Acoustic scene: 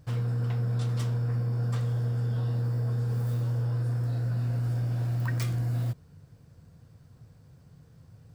kitchen